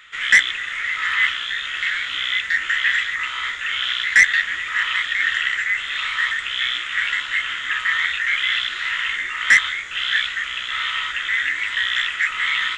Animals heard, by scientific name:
Boana bischoffi, Leptodactylus latrans, Scinax perereca, Sphaenorhynchus surdus